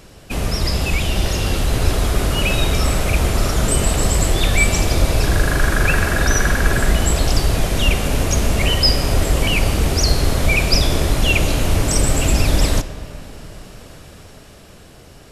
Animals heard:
Gray Catbird, unidentified bird